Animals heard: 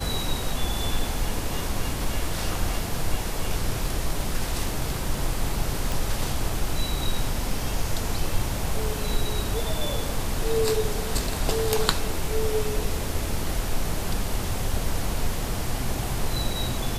Black-capped Chickadee, Mourning Dove, Northern Parula, Red-breasted Nuthatch